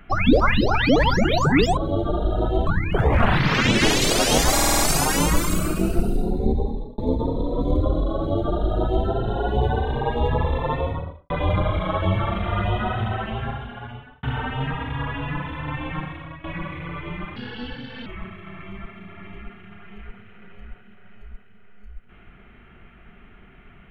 Electronic powerup style sound of large spacecraft or device, deep rumbling, electric dialup. Could also be used for futuristic spacecraft launch